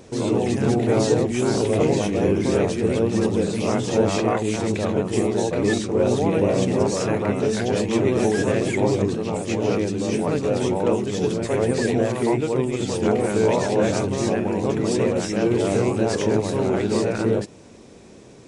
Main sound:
speech